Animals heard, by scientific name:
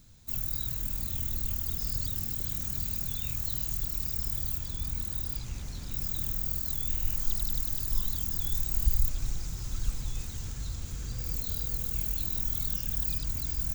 Bicolorana bicolor